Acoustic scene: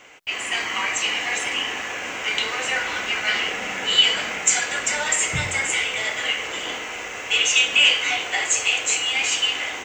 subway